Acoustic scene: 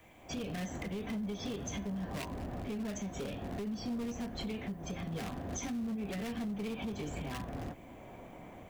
bus